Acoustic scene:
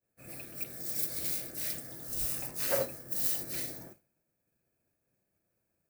kitchen